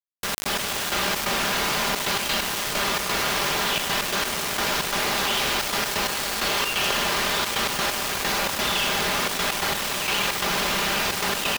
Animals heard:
Black-throated Green Warbler, Red-eyed Vireo